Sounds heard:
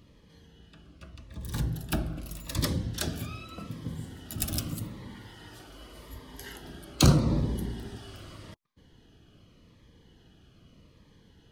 bell ringing, door open close, keychain